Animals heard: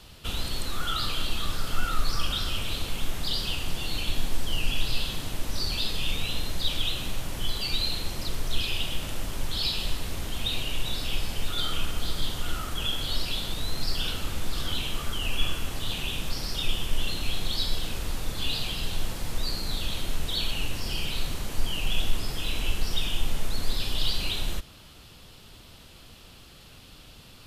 American Crow, Eastern Wood pewee, Red-eyed Vireo